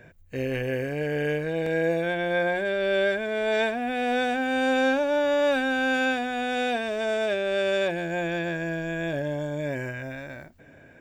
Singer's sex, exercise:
male, scales